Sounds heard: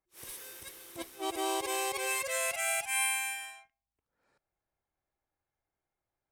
harmonica, musical instrument, music